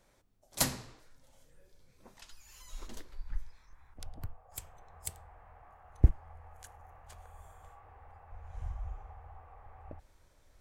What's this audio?
smoking break winter
This sound is created with two sounds that I recorded at the university. First, the sound of the huge door to out, then the lighter (which helps to feel the cold around) and the sound of someone smoking a cigarette.
First of all, I cut the two fragment,from two different track, that I wanted for my mix. After, I first worked on the door sound. After I reduced noises, because all seemed better after noises reduced ! I made the same thing for the other sound, the lighter and smoker one.
Then I ad the last one at the end of the first one, mix a little bit to make the two sounds seemed natural together.After, I normalized the track.
At the end, I saved and export my track !
flame, lighter, cigarettes, smoke, cold, cigarette